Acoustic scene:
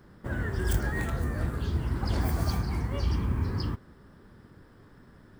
park